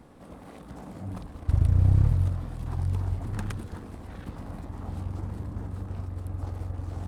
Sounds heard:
motor vehicle (road), vehicle